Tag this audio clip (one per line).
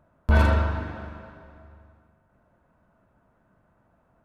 bell
hit
xjhall